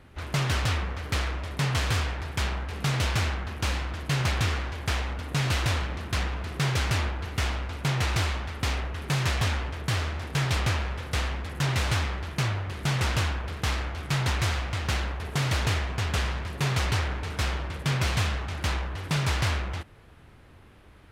Tribal DFAM 120bpm
Part of assortment of sounds made with my modular synth and effects.